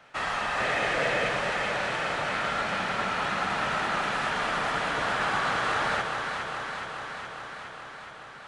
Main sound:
train